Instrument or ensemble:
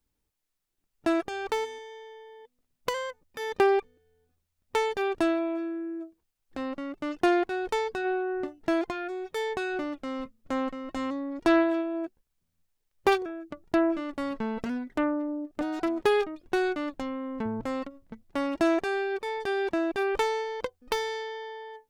acoustic guitar